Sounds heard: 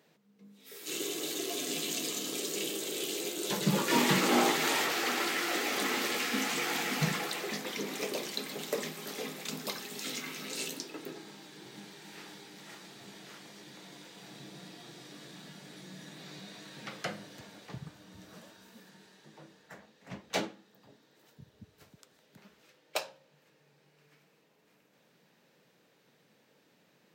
door open close, footsteps, light switch, running water, toilet flushing